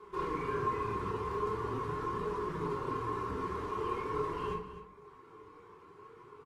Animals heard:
Wood Thrush